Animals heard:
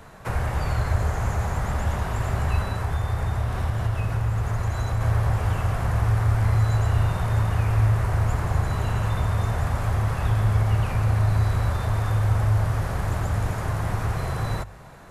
Baltimore Oriole, Black-capped Chickadee